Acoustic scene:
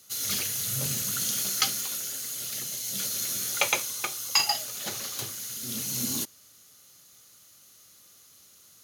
kitchen